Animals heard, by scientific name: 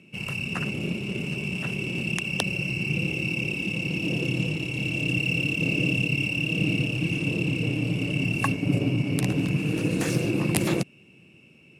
Oecanthus californicus